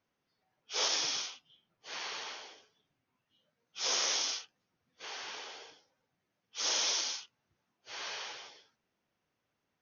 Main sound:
sigh